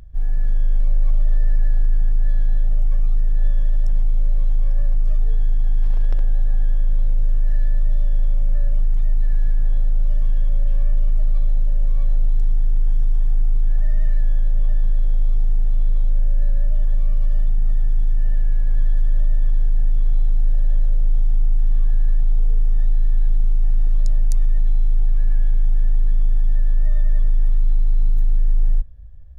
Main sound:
mosquito